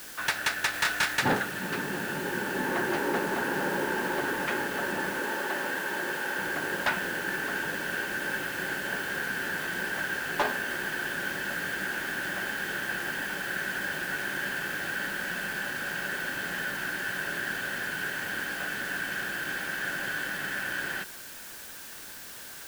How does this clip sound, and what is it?
gastherme normalized
Gas boiler in my kitchen starts up, you can hear the piezo ignition inflaming the gas and the subsequent burning gas.
This version is unprocessed.
Recording by a Zoom H2n